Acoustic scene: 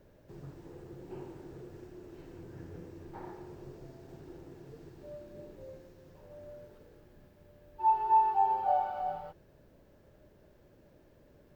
elevator